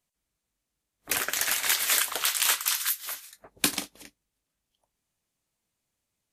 Throwing Paper Away Done
Scrunching up (crushing) a sheet of paper and throwing it into the bin.
Pretty much perfect for an animation
away, crushing, paper, screwing, scrunch, scrunching, sheet, throwing